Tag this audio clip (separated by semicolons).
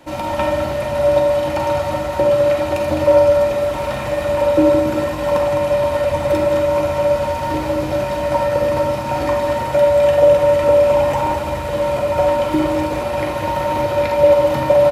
soundscape; water; ambiance; ambient; ambience; field-recording; tone; atmosphere; pipe; chill